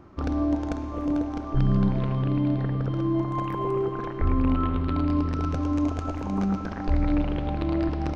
BCO - tram ride on a sunny day - 2022-08-12
A drifting melodic patch with filtered percussion.
ambient, drone, experimental, idm, melodic, modular, rack, relax, relaxing, soundscape, synthesis, vcv